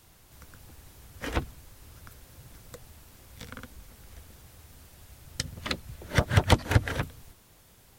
The HVAC position selector knob on a Mercedes Benz 190E, shot with a Rode NTG-2 from 2" away.. The knob is directly linked to some valves that change HVAC flow between the foot wells and the dash vents, which you can occasionally hear moving.